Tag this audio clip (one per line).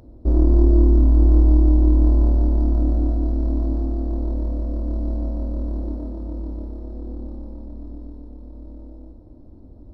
motorbike
passing
motorcycle
distant
pass-by
simulation